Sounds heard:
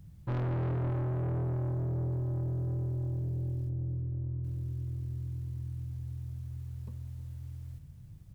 strum, guitar, plucked string instrument, musical instrument, music